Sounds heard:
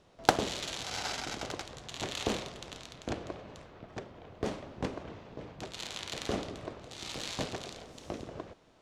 fireworks, explosion